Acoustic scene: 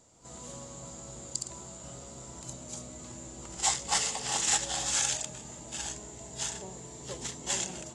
cafe